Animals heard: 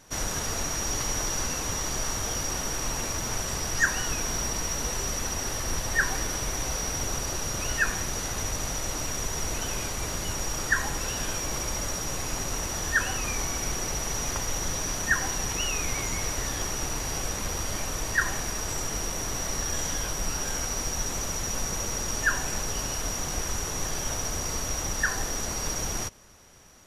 Black-tailed Oriole, Common Buzzard